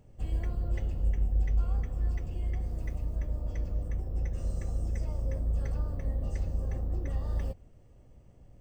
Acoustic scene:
car